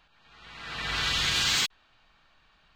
High quality whoosh sound. Ideal for film, TV, amateur production, video games and music.
Named from 00 - 32 (there are just too many to name)
swoosh, whoosh